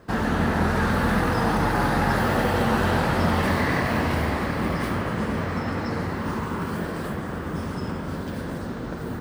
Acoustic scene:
residential area